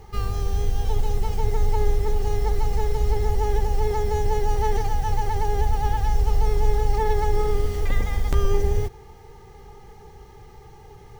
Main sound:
mosquito